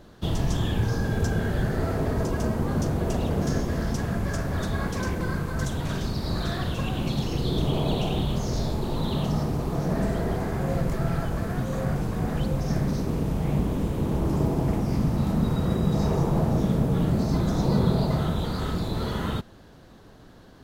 birds chirping and chickens and roosters cackling and crowing and an airplane passing overhead. recorded in pacifica california.